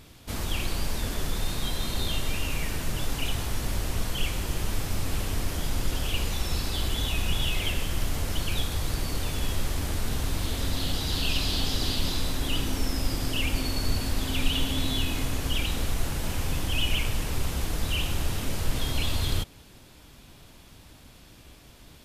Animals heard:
Eastern Wood pewee, Ovenbird, Red-eyed Vireo, Veery, Wood Thrush